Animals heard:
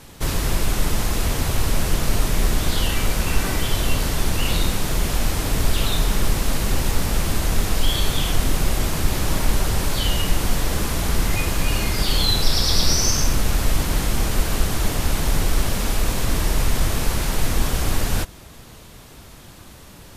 Black-throated Blue Warbler, Blue-headed Vireo, Swainson's Thrush